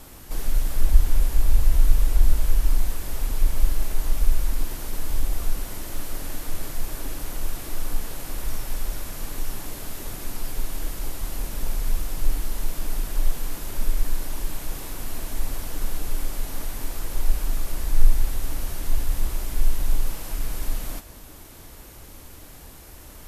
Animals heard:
American Pipit